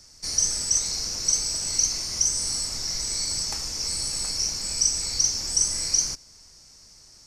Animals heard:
Plain-winged Antshrike